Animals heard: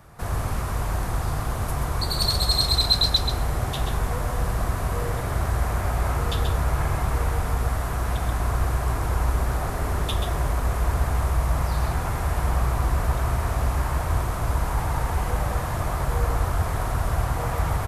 Red-winged Blackbird